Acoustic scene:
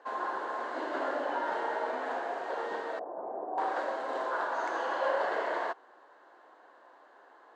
subway station